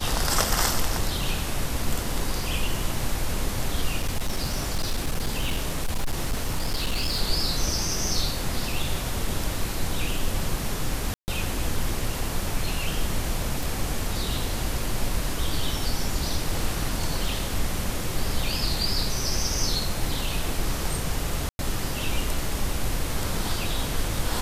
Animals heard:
Magnolia Warbler, Northern Parula, Red-eyed Vireo